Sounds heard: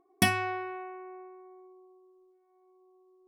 acoustic guitar, guitar, plucked string instrument, musical instrument, music